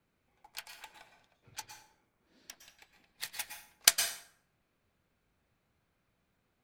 Winchester Rifle Load Ammunition
Loading ammunition into a 22 cal Winchester rifle